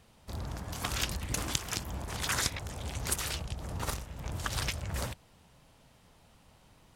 Footsteps Walking Boot Mud and Long Grass
A selection of short walking boot sounds. Recorded with a Sennheiser MKH416 Shotgun microphone.
sfx, crunch, foley, footsteps, walkingboots, boots, mud, squelch, outdoors